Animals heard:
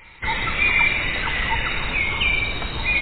Goeldi's Antbird, Gray-fronted Dove, Hauxwell's Thrush, Plumbeous Antbird, Thrush-like Wren